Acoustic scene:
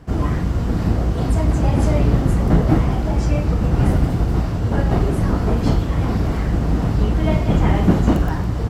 subway